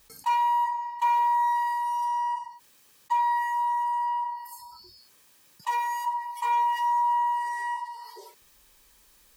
Elevator Sounds - Beeping Sound
Sound of an elevator beep